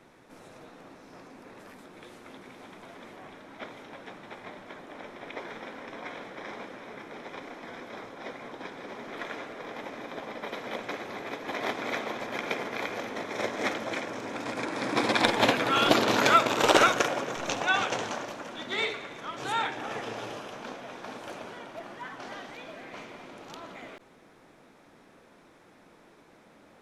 JBF Buggy Race 1 (with crowd)
A buggy approaches and departs with a small encouraging crowd.